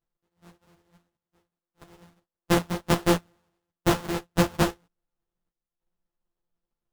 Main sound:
cough